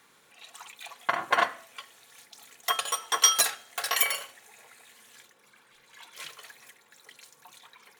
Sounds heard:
sink (filling or washing), domestic sounds and home sounds